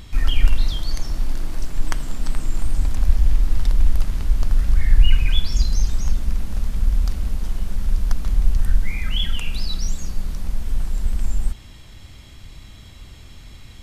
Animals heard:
Black-throated Green Warbler, Blackburnian Warbler, Swainson's Thrush